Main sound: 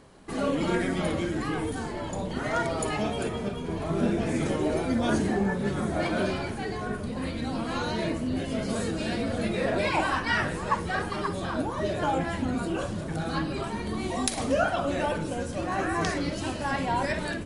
speech